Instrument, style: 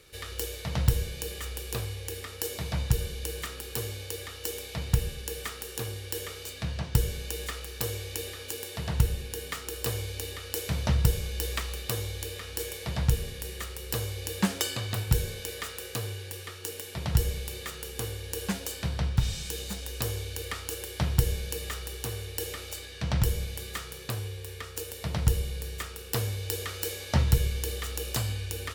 drum kit, latin